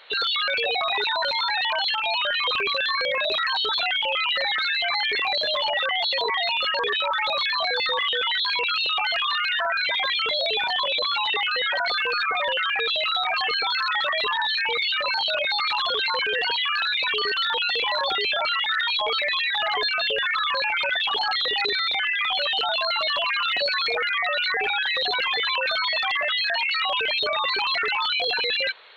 testing new generator. this one seems to imitate robot talk sfx.